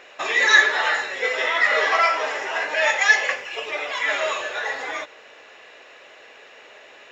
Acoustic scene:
crowded indoor